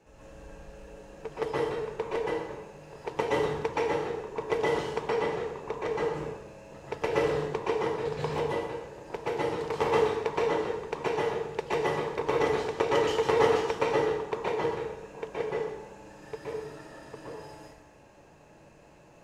Spring hammer ntg3
Using a spring hammer in a smithy.
industrial, mechanical, hammer, spring, ntg3, R, metal, de, r26, Roland